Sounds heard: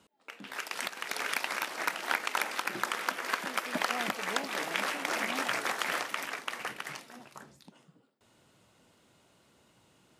applause, human group actions